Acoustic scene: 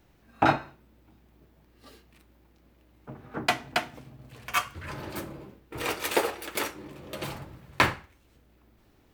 kitchen